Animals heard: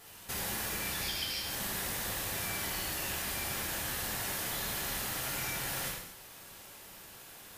Rattling Cisticola, Sulphur-breasted Bushshrike